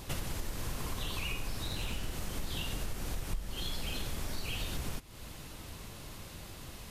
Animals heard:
Downy Woodpecker, Red-eyed Vireo